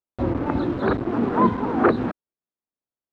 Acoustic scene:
residential area